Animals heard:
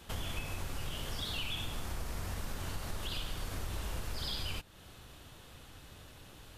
Red-eyed Vireo, Scarlet Tanager